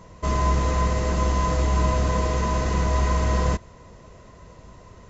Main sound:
fan